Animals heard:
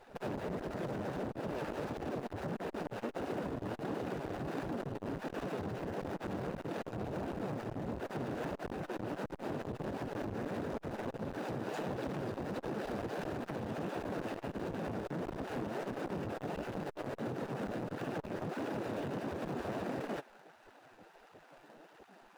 Ovenbird, Red-eyed Vireo